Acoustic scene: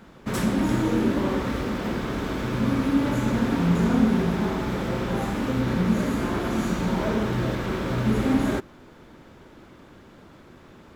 cafe